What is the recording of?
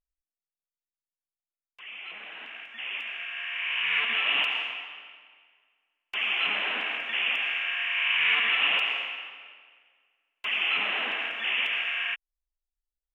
Extra Terrestrial Signal
It is meant to sound like an enigmatic signal or message.
noise, Extra-Terrestrial, movie, processed, harsh, ominous, Alien